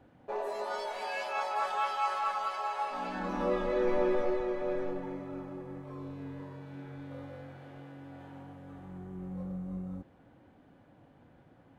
Soundscape Destiny
Made with Roland Jupiter 80.
synth, atmospheric, soundscape